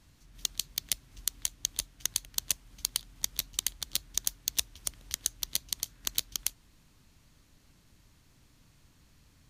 lahlou linda 2016 2017 pen
This sond is a record of "tik" of the pen.